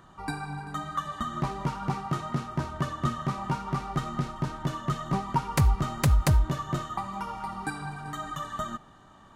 Intro Synth
Ambient looping synth with electronic ambient sound over the top, some drums for depth, could be useful as an intro or spacer in a track
drums, intro, piano, synth